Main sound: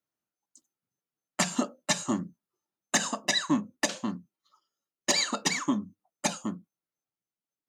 cough